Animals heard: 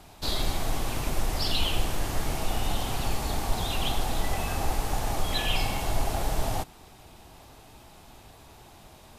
Ovenbird, Red-eyed Vireo, Wood Thrush